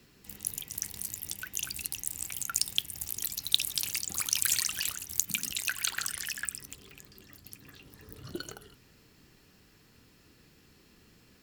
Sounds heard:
trickle and dribble, sink (filling or washing), pour, liquid, domestic sounds and home sounds